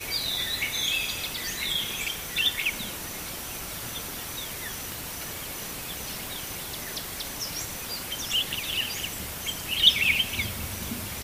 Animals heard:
Common Bulbul, White-browed Robin-Chat